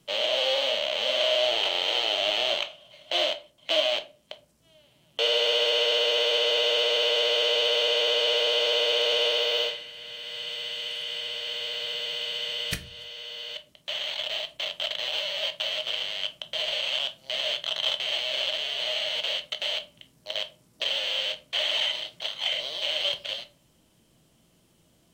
It's a Winnie The Pooh stocking that sings "We Wish You A Merry Christmas" when you push it, but I decided to take one of the batteries out and see what happens. The result is rather funny. Recorded on November 27, 2011 with an iPod Touch.
low-battery, broken, slurred, speech, toy, distorted